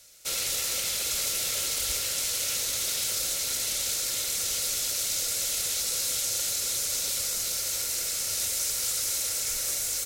Water evaporating once dropped onto a hot pan - take 6.